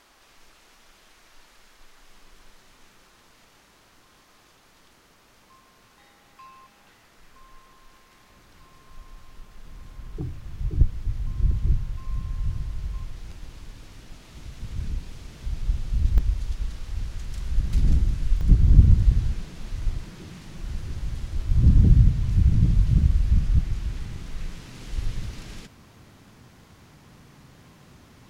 A windy night
wind, beam, ambience, atmosphere, wind-chimes, windy-night